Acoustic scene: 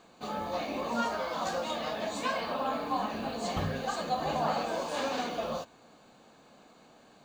crowded indoor